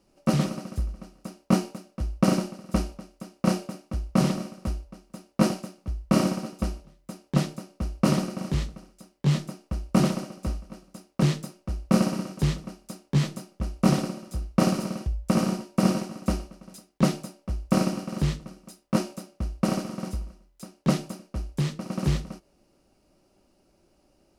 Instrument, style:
drum kit, neworleans